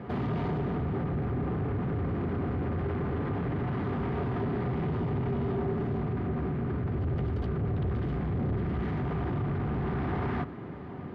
I recorded this sound with the Zoom H2N inside the car while driving on a highway.
The mode is Mid-Side. Raw Footage.